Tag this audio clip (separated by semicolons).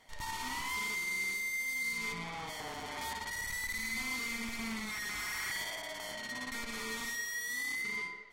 distortion; electronic